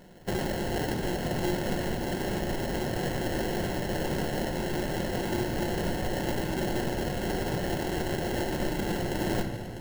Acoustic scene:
restroom